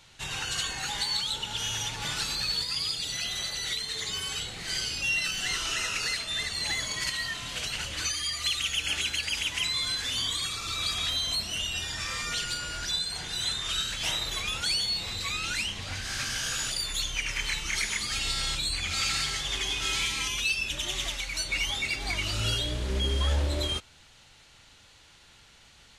birdsInTree mexico
gathering of uncountable birds in one tree in the village of pochutla, oaxaca, mexico
field-recording, ambient, mexico, binaural, nature